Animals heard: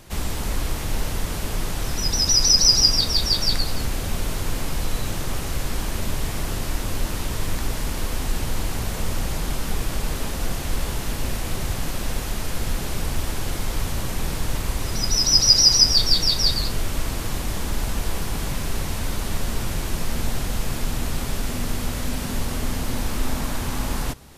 Yellow-rumped Warbler